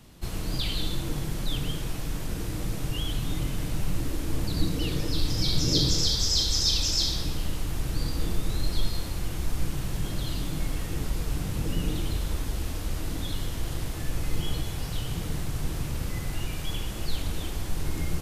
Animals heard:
Blue-headed Vireo, Eastern Wood pewee, Hermit Thrush, Ovenbird